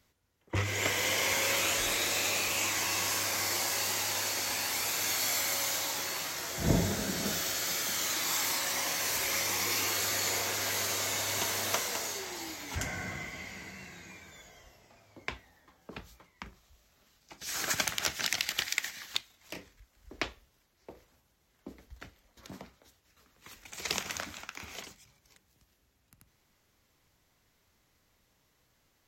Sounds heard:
footsteps, vacuum cleaner